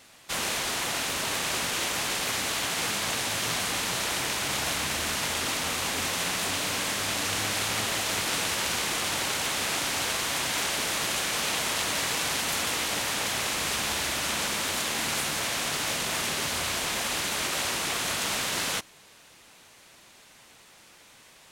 rain porch light medium heavy
heavy, light, medium, porch, rain